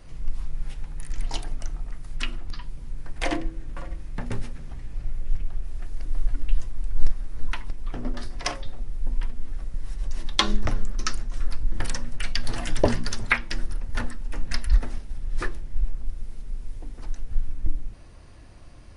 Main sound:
drip